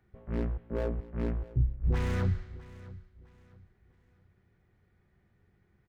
This synth loop was designed to work together with the others in this pack at 140 bpm. 1 beat loop and 2 synth loops. Give them a try if you are experimenting with sampling, or use them in a track.
140, bass-wobble, future-garage, 2-step, 320-kbs, dubstep